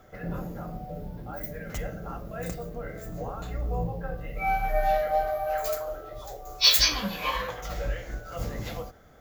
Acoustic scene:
elevator